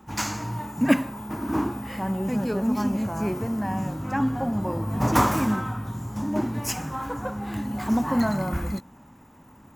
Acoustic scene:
cafe